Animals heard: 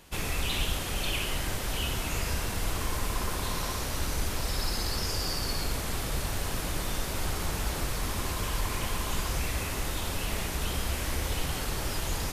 Orange-crowned Warbler, Western Tanager